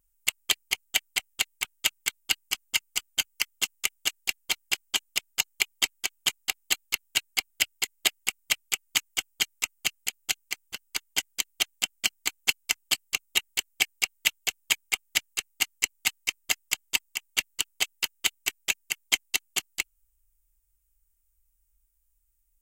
Ticking Timer 20 Sec
Ticking Timer
If you enjoyed the sound, please STAR, COMMENT, SPREAD THE WORD!🗣 It really helps!
time, tock